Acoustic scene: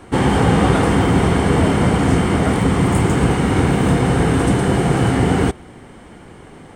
subway